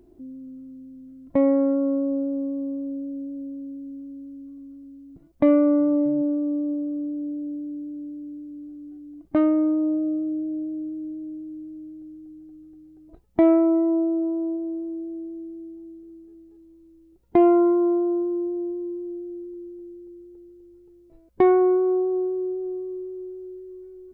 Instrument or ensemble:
electric guitar